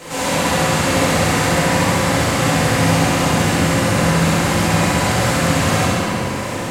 170722 MediumFerry CarDeck R
Inside the car deck of a medium sized passenger ferry underway to the Island of Öland in Sweden. The deck is open to the sea on the fore and aft sections of the ship, so some sea chop can be heard in the rear. Drone of the diesel motors with a full frequency range dominates.
Recorded with a Zoom H2N. These are the REAR channels of a 4ch surround recording. Mics set to 120° dispersion.
engine, interior, ferry, field-recording